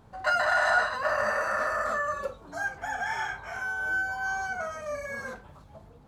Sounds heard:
chicken and rooster, fowl, livestock and farm animals and working animals, animal